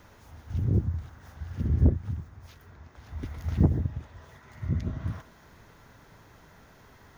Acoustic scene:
residential area